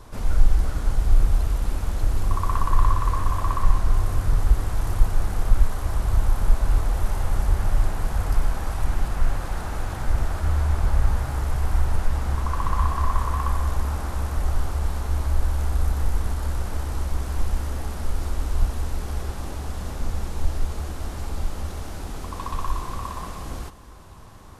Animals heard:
unidentified bird